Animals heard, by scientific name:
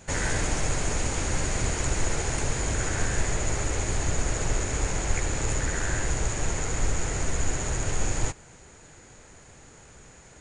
Pithecopus azureus